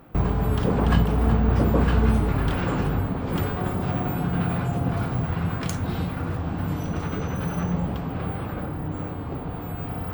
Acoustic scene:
bus